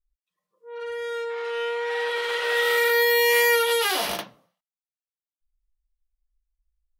door squeaking 02
door squeaking. Horror suspence like squeak
door, suspense, foley, wood, squeaky, open, horror, soundeffect, squeak, creak, thriller